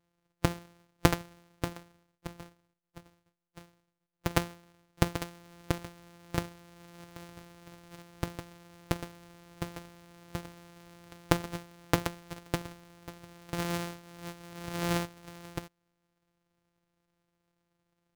Recorded with polaroid cell phone E P4526
walking over a wood floor with my boots